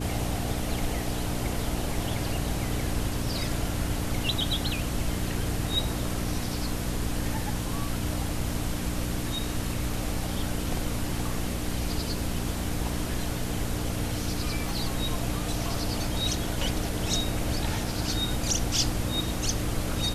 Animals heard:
Pygmy Batis, Red-backed Scrub-Robin